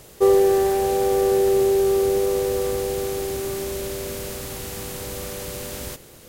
Tape Piano 19
Lo-fi tape samples at your disposal.
collab-2, Jordan-Mills, lo-fi, lofi, mojomills, piano, tape, vintage